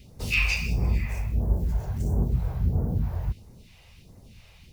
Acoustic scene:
elevator